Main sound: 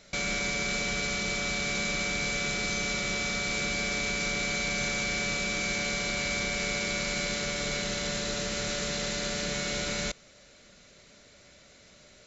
pump